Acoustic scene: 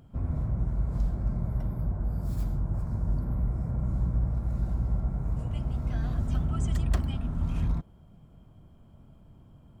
car